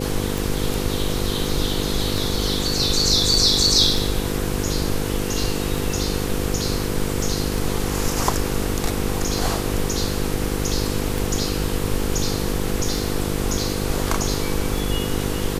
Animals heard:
Hermit Thrush, Least Flycatcher, Ovenbird